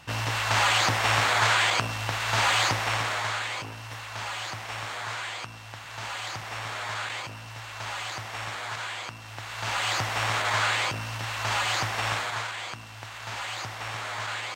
Electric sounding industrial loop.
electric, loop, noise, machine, industrial, machinery, mechanical, robot, factory, robotic